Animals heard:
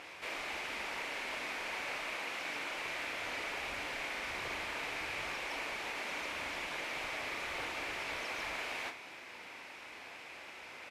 American Pipit